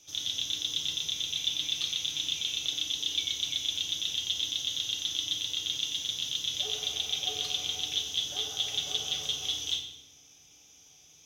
A recording made in July around 7:00 at night near a huge man-made lake. The ever-present insects are there, but overshadowed by the peepers. 13 seconds in a dog barks off in the distance and the echo is just incredible. 24 seconds into the recording is the classic call of the Red-Wing blackbird. Made with Samson C0-2 stereo microphones feeding a Zoom H4N recorder.
ambience, field-recording, insects, nature, peaceful, peepers, Red-wing-blackbird, Summer